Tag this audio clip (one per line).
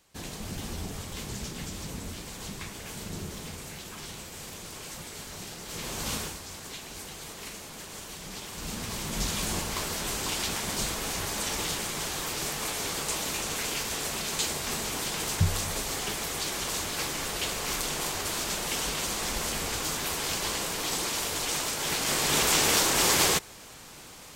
unedited
Thunder
Thunderstorm
Rain
Ontario
Weather
Lightning
Storm
Canada